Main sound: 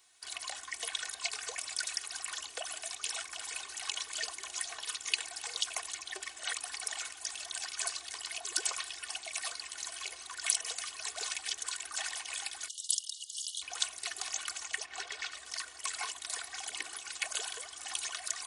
rain